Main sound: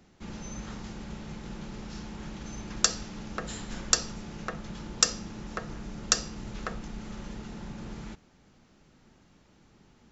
valve